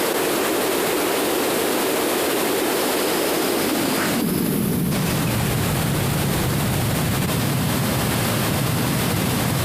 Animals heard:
Black-throated Blue Warbler, Pine Warbler